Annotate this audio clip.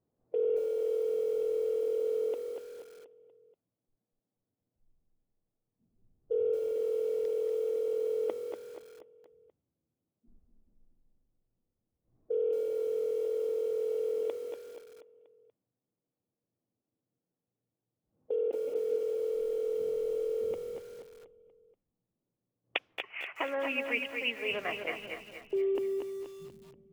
Telephone, speaker, rings, voice mail beeps, cell, 10
Earpiece perspective, ringing, voice-mail (2010). Sony M10.
rings, telephone, voice-mail